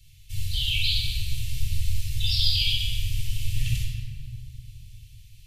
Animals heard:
Red-eyed Vireo